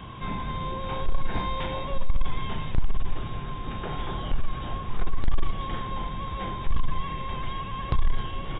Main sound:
mosquito